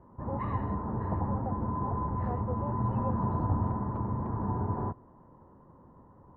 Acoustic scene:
car